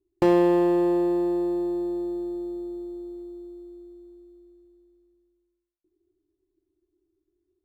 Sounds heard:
acoustic guitar, guitar, plucked string instrument, musical instrument, music